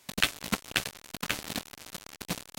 An unexpected, crunchy "glitch" sound that resulted from mixing up the Line In/Line Out ports when processing music from a cassette tape. Even though I mixed things up, it managed to spit out this sound.
unexpected, found-sound, glitch